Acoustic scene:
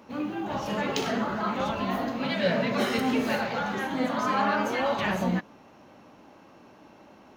crowded indoor